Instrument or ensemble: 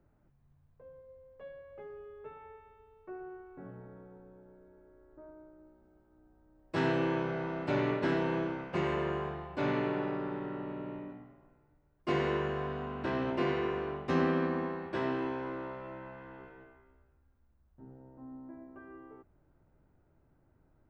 solo piano